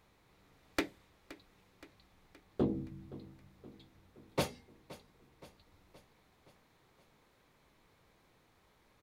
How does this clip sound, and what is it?
Rhythm-Pattern_ Playing with different KitchenTools in a small kitchen_recorded with DAT-Tascam and TLM170
objects, sequenz, 100bpm, percussive, kitchen